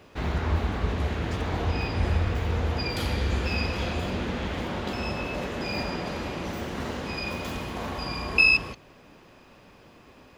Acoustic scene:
subway station